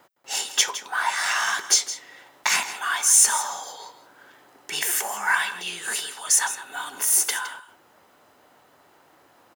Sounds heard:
speech, human voice